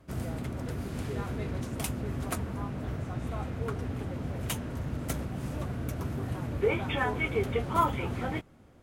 Recording made on 15th feb 2013, with Zoom H4n X/y 120º integrated mics.
Hi-pass filtered @ 80Hz. No more processing
Ambience from transit's interior from international flight to main building on Standsted Airport